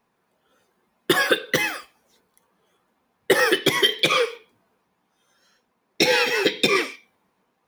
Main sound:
cough